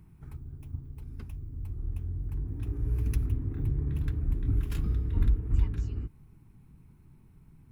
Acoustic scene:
car